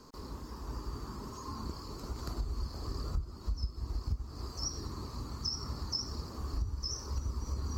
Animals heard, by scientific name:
Nemobius sylvestris